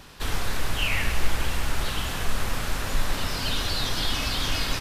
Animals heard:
Ovenbird, Red-eyed Vireo, Veery